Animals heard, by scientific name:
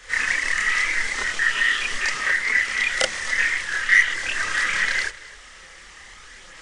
Boana bischoffi, Scinax perereca, Sphaenorhynchus surdus